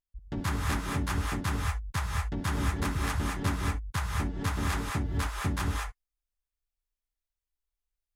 Clave Gahu otation
Ritmo polifónico
4 compases: ritmo principal de 4 pulsos + 3 modificaciones.
Sonido grave marca el pulso
Sonido agudo reproduce la clave Gahu rotation.
Sonido medio adicional.
Bass, Beat, Rhythm, Ritmo, Sincopia, Syncope, Techno